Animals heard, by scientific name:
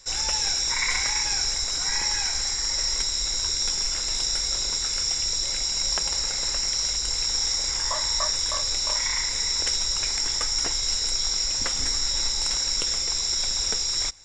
Boana albopunctata, Boana lundii